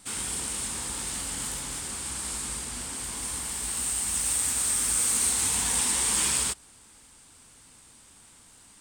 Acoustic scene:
street